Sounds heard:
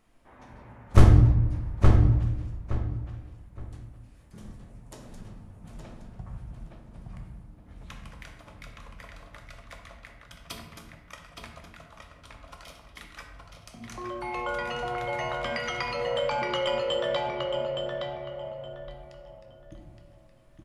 footsteps, keyboard typing, phone ringing, window open close